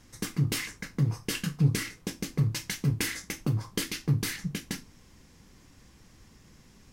Loop 2 12 boom&pop (90bpm)
I recorded myself beatboxing with my Zoom H1 in my bathroom (for extra bass)
This is a beat at 90bpm with plenty of boom and pop.
boomy, pop, loop, Dare-19, rhythm, rhythmic, 90bpm